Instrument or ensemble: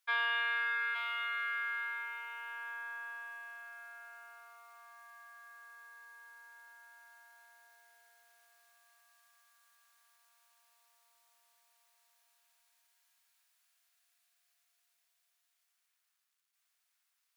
grand piano